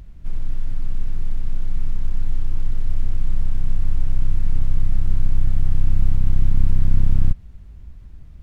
long sweep up fx 4
long sweep up fx usefull for film music or sound design. Made with the synth Massive, processed in ableton live.
Enjoy my little fellows
tension, white, uplifter, sound-design, sfx, ambient, fx, effect, pad, up, noise, long, sci-fi, strange, sweep, electronic, synth, atmosphere